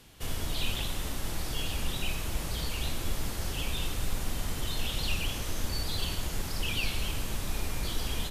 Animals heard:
Black-throated Green Warbler, Red-eyed Vireo